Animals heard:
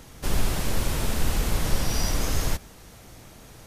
Black-throated Green Warbler